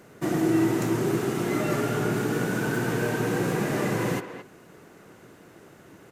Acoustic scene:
subway